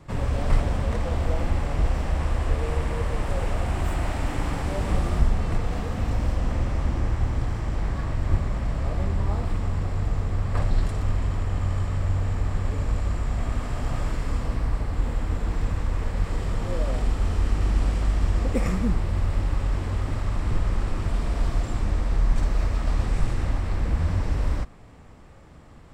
llegada coches
Ambience of the automobile area in an airport. Recorded with the Marantz PMD 661 MKII internal stereo mics.